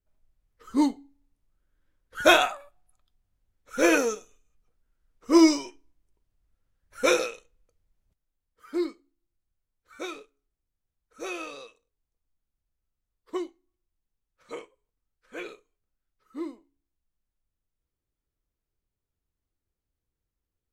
I shout/scream around or something.
Me recording verbally straining myself? I don't know how to express what this is actually..
You can download pre-cut files of each 'shouting' see comments